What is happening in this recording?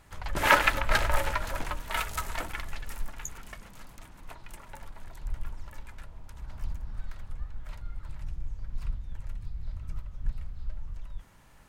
Wooden bridge
This was recorded with an H6 Zoom recorder at Zita park as I walk across a bridge connecting two jungle gyms with the shaking of planks and rattling of the chains.